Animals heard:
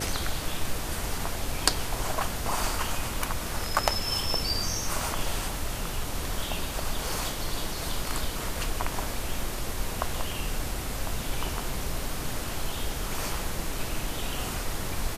Black-throated Green Warbler, Ovenbird, Red-eyed Vireo